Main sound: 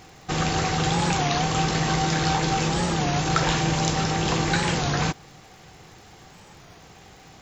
pump